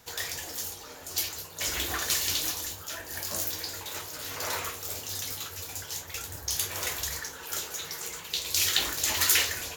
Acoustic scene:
restroom